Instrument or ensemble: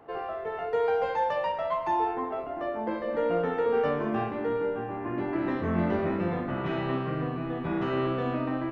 solo piano